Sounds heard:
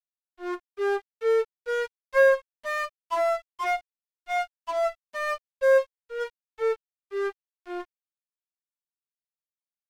wind instrument and woodwind instrument, musical instrument, music